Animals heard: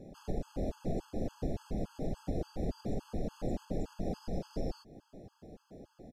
Black-throated Green Warbler